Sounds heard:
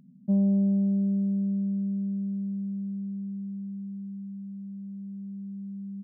bass guitar, guitar, plucked string instrument, musical instrument, music